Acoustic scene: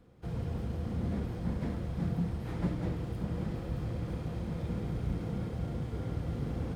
subway